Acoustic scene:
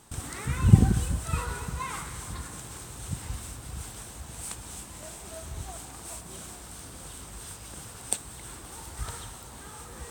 park